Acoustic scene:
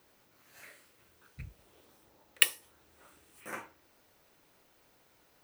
restroom